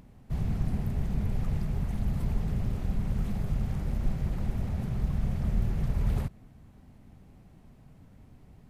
eighty containers 2
About 80 sea containers moving upstream on a ship towards Germany. I'm sitting on the riverbank with a recording Edirol R-09.